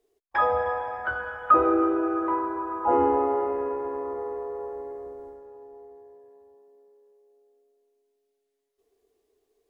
A phrase in style of Debussy and contemporaries.
story-telling, atmosphere